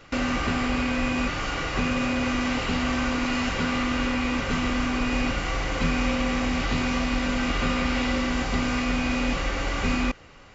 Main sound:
slide rail